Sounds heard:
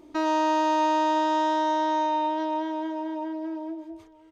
wind instrument and woodwind instrument, musical instrument, music